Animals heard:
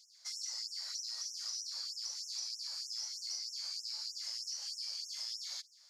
Black-faced Antthrush, Dusky-throated Antshrike, Gray Antbird, Hauxwell's Thrush, Long-winged Antwren, Thrush-like Wren